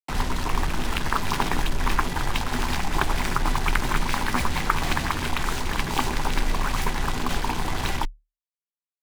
boiling.water
a jug with boiling water / un cacharro con agua hirviendo
andalucia, south-spain, field-recording, nature, house